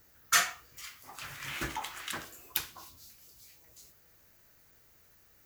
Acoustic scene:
restroom